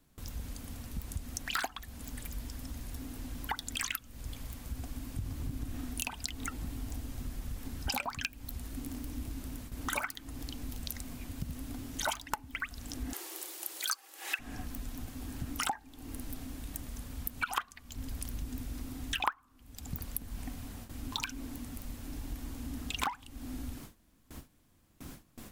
Water splashing. Recorded in a 5 gallon bucket, hand splashing water against sides of bucket.